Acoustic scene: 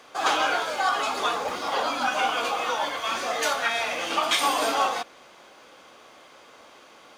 restaurant